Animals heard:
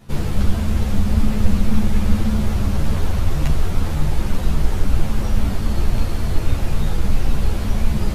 Winter Wren